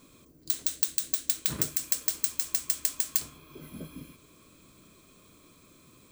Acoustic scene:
kitchen